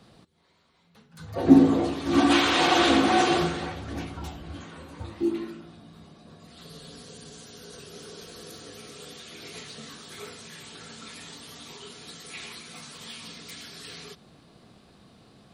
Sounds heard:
running water, toilet flushing